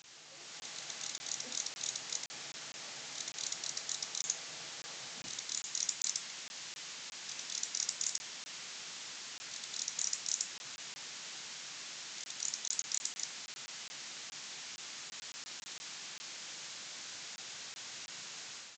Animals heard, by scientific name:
Barbitistes yersini